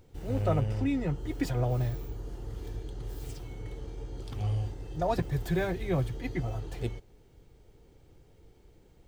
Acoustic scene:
car